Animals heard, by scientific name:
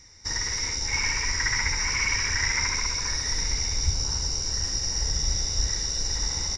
Boana albopunctata